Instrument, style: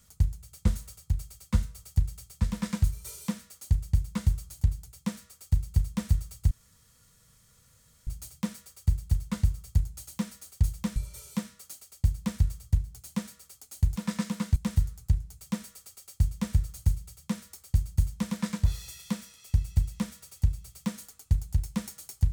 drum kit, rock